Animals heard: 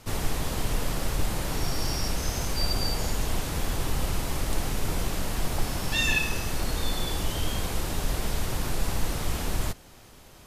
Black-capped Chickadee, Black-throated Green Warbler, Blue Jay